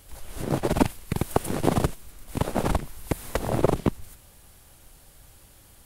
Close-micd Snow Steps
Don't often get snow here in the UK so thought I'd grab the opportunity. My ankle bone cracks at -0'21"!
crunch, Field-recording, snow, snow-crunch, steps, walking-through-snow